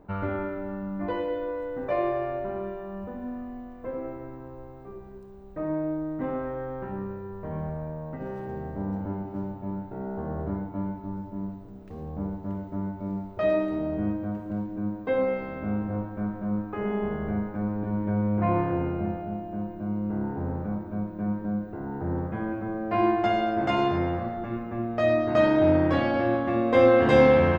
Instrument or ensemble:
solo piano